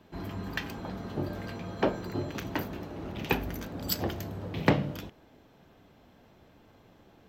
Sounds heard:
footsteps, keychain, phone ringing